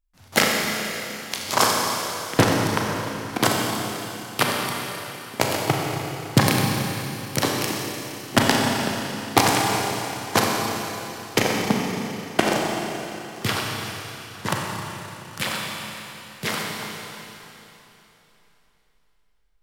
Short Length Walk Snow
Short/hasty walking on a gravel path with little, fresh but cleared Snow, close mic.
Recorded on a Zoom H2 with internal Microphone, slightly Processed with EQ and Compression for closer feel, Compiled from Long Recording.
Footsteps, Outdoors, CloseUp, Field-Recording, Crunch, Snow, Crunchy, Ice, Outside, Walking